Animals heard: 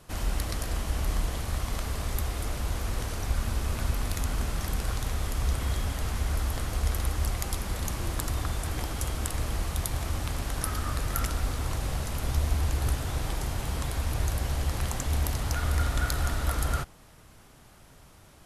American Crow